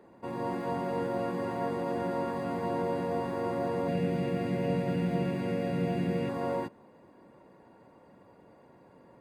Really cool smooth pad synth
cool, pad, smooth, synth